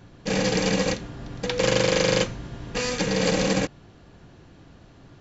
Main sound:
slide rail